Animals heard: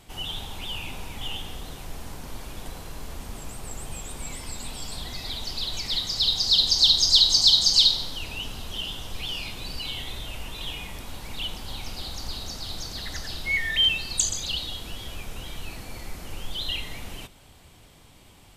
Black-and-white Warbler, Ovenbird, Red-eyed Vireo, Rose-breasted Grosbeak, Scarlet Tanager, Veery, Wood Thrush